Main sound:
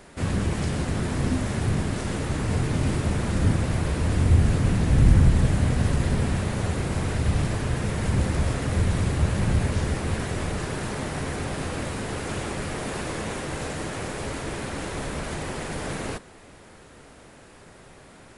thunder